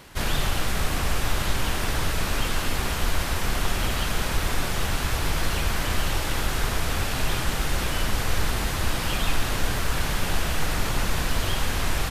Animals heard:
Red-eyed Vireo